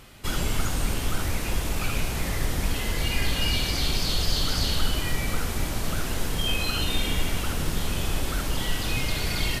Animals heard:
American Crow, Blackburnian Warbler, Ovenbird, Rose-breasted Grosbeak, Wood Thrush